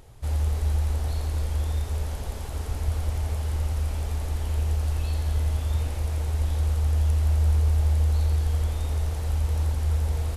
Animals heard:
Eastern Wood-Pewee